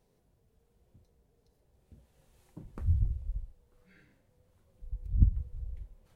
House door opening closing 01
Recording of a house door opening and closing.
Open, close, Door-knob, House-door